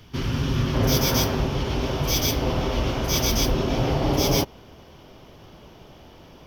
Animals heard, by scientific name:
Pterophylla camellifolia